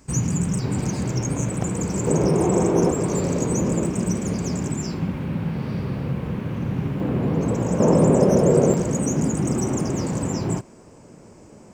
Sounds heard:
bird vocalization and bird call and bird song, bird, wild animals, animal